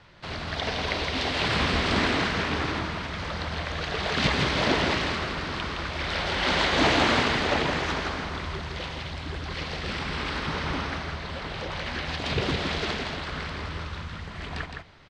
spanish banks 04
Binaural recording of waves on Spanish Banks beach in Vancouver, B.C.